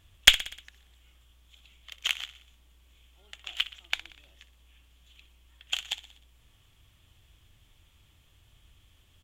I tried to record a sound of me ejecting and reinserting a Game Boy game - unfortunately, the quality of my microphone has all but destroyed this sound. I'm sure there's a better use that this could be put to, though.